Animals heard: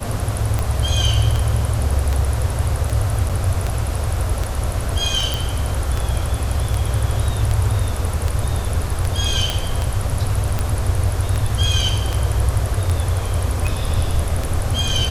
Blue Jay